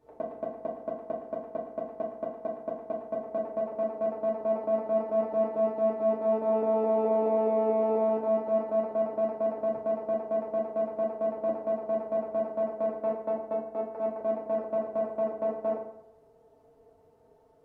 modular love 05
A rhythmic noise made from a sample and hold circuit modulating at audio frequencies. Somewhat alarm-like but weirder, particularly when it dies at the end. Created with a Nord Modular synthesizer.
digital, glitch, buzz